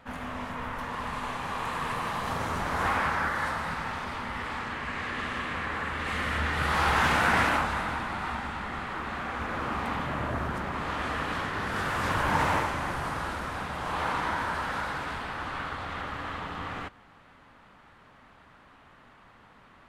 Motorway in Braunschweig, Lower Saxony, Germany on a friday afternoon
car, highway, germany, motorway